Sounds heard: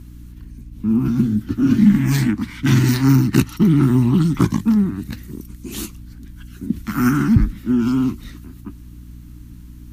growling, dog, domestic animals and pets, animal